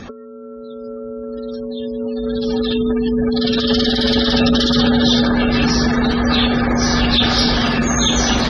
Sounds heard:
church bell, bell